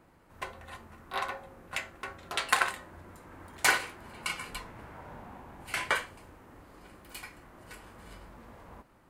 metalworking.scissors
Construction worker cuts metall using scissors.
Recorded 2012-09-30.
builder, clang, clash, construction, cut, elector, metal, metalworking, noise, repair, rumble, scissors